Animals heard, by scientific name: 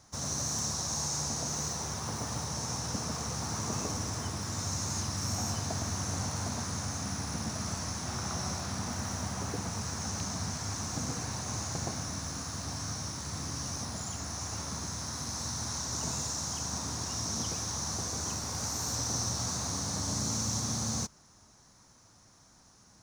Magicicada tredecassini